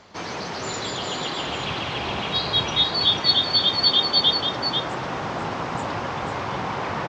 180510-bird Sokolec
10.05.2018: around 11.00 a.m. Field recording made in the meadow located in front of the European House of Youth Meetings in Sokolec (Lower Silesia, Poland). Sunny but windy weather, some road noises. No processing, recorder zoom h4n with internal mics.